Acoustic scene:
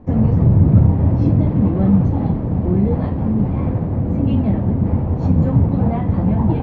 bus